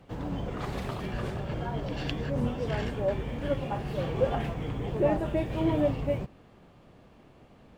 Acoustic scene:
crowded indoor